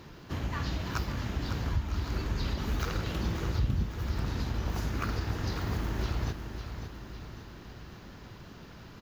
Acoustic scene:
park